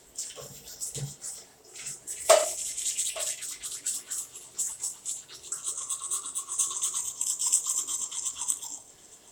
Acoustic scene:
restroom